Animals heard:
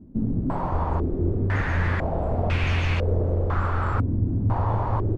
Andean Emerald